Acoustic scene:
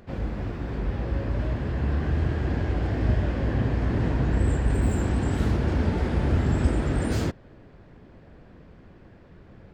residential area